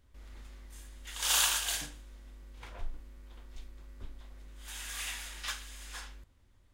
i closed the window just before the gargling recording. blinds go up window closes and then blinds go down. Sony ECM-DS70P Mic to a Sony minidisc MZ-N710 acting as a preamp into my Edirol UA-25 audio interface.
blind, bang, swoosh